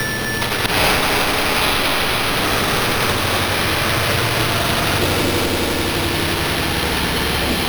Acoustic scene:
kitchen